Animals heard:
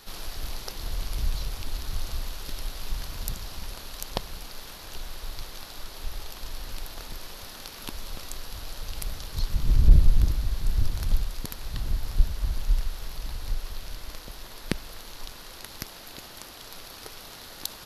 Hawaii Amakihi